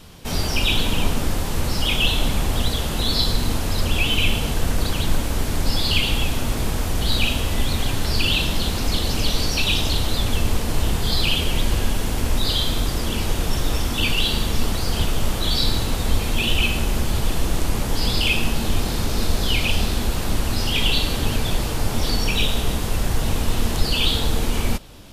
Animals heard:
Indigo Bunting, Ovenbird, Red-eyed Vireo, Wood Thrush